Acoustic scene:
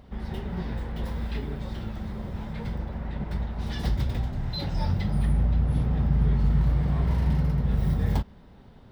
bus